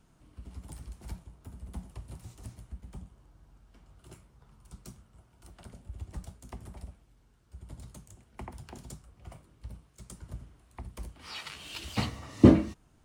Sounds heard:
keyboard typing, window open close